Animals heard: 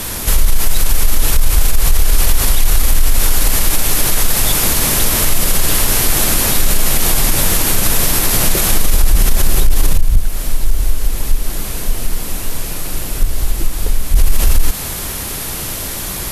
House Finch